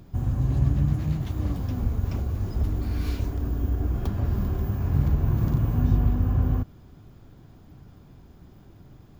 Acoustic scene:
bus